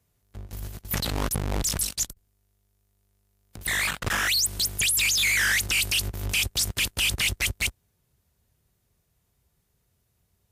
circuit-bent-stylophone
dry samples of my circuit bent stylophone
noise, glitch, sweep, circuit-bent, electronic, stylophone